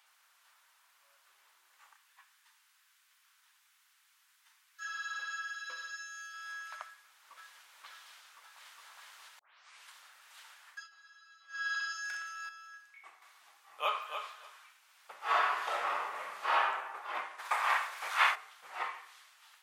Wall scrapes int perspective BM.L
Metal tool scraping exterior wall, recorded from inside with a Zoom H4.
Field-recording, tool-scrape, Wall-scrape